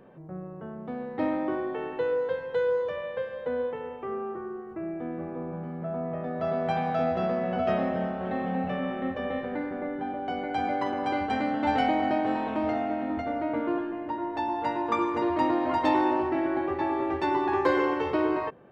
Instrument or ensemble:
solo piano